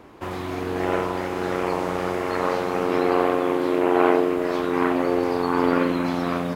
Propeller aircraft sound captured mid-afternoon on a
sunny day with birds in the background.